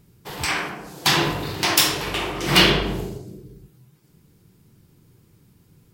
Locking metal door.
lock-door, locking-door, metal-door